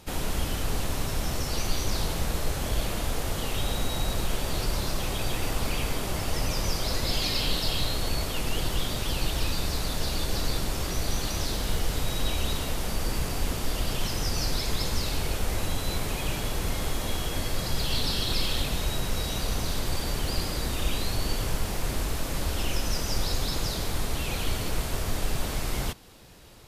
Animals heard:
Chestnut-sided Warbler, Eastern Wood pewee, Mourning Warbler, Ovenbird, Red-eyed Vireo, Scarlet Tanager, White-throated Sparrow